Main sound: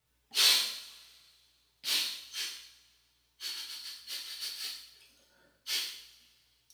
sniff